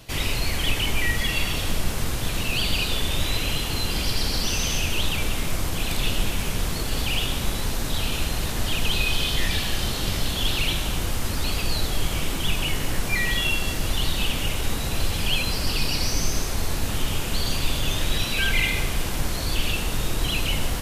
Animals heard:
Black-throated Blue Warbler, Brown Creeper, Eastern Wood pewee, Ovenbird, Red-eyed Vireo, Rose-breasted Grosbeak, Wood Thrush